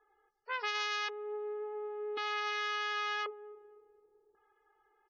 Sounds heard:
trumpet, brass instrument, musical instrument, music